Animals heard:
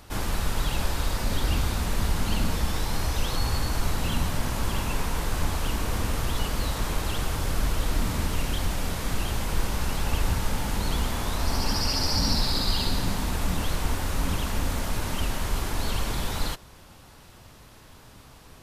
Black-throated Green Warbler, Eastern Wood pewee, Ovenbird, Pine Warbler, Red-eyed Vireo